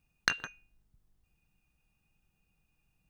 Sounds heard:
dishes and pots and pans, domestic sounds and home sounds